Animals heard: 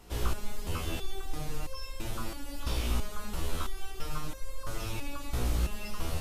Red-eyed Vireo, Unknown Mammal